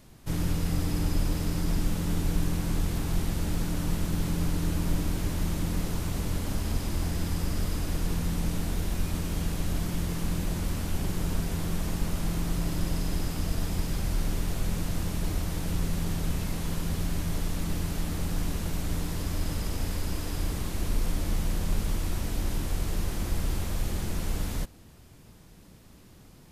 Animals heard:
Dark-eyed Junco